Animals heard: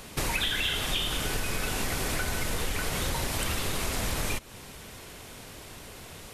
Yellow-whiskered Greenbul